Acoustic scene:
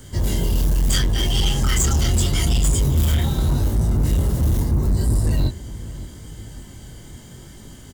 car